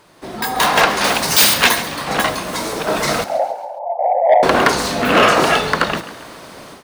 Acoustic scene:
restaurant